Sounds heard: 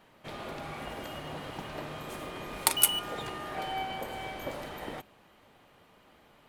walk and footsteps, subway and metro and underground, rail transport, vehicle